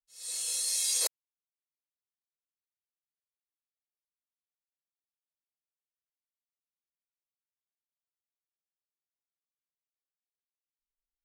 Reverse Cymbals
Digital Zero